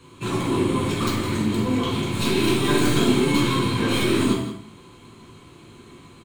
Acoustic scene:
crowded indoor